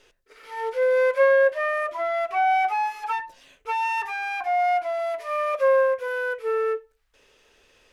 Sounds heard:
wind instrument and woodwind instrument, musical instrument, music